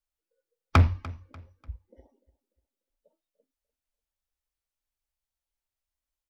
Foley- Face-Punch
Fight, Hit, Punch